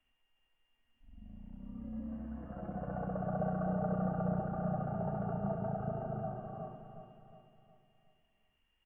just a growl done by me but slowed down
growl, horror